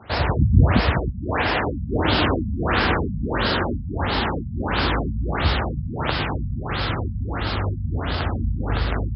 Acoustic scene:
street